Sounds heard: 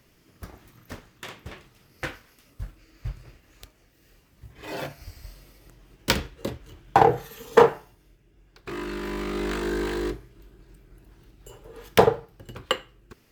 coffee machine, cutlery dishes, footsteps